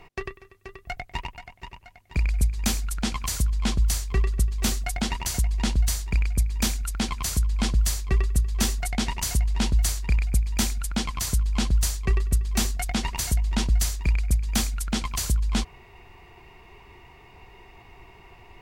beeps edit
An effect I found on my Zoom bass effects system while playing notes on
the bass guitar, which was taken straight into my 4-track tape machine.
After that, in the studio, there was a drum pattern added using Reason
(Ellie programmed the pattern).
bass, beeps, clicks, effects, processed, rhythm